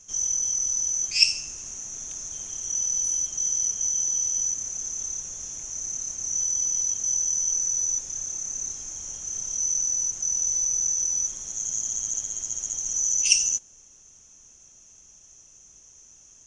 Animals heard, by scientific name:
Dendropsophus minutus